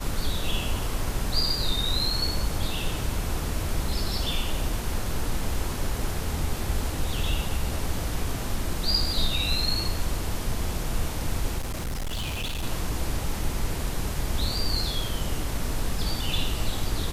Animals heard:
Eastern Wood pewee, Ovenbird, Red-eyed Vireo